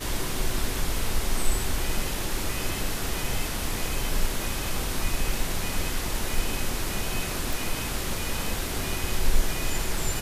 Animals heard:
Golden-crowned Kinglet, Red-breasted Nuthatch